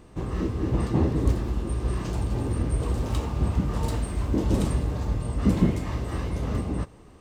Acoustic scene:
subway